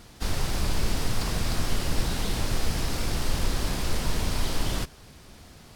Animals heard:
Red-eyed Vireo